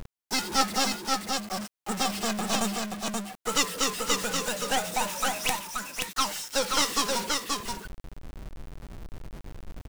Groan Toy - Short
I recorded my favorite odd groan toy. These are the short slides, some parts have the slap of the whistle hitting the end of the tube. Recorded with my Sennheiser 416 on a Tascam DR-680.
416, dr-680, fast, field, groan, recording, sennheiser, short, slap, slide, tascam, toy